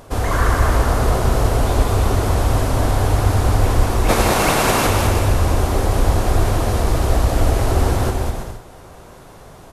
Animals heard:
Northern Cardinal, Red-bellied Woodpecker